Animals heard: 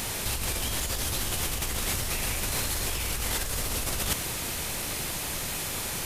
Cassin's Vireo, Orange-crowned Warbler